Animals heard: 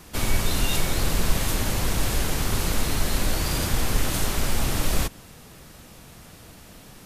Black-throated Blue Warbler, Hermit Thrush